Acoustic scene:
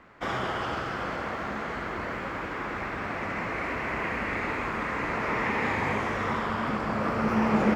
street